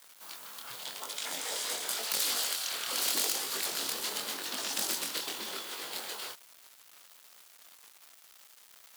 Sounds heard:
water, bird, wild animals, animal